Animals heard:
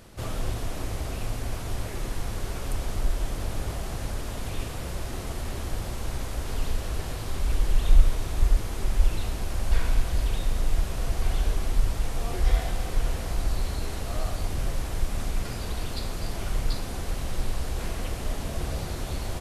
Red-eyed Vireo, Red-winged Blackbird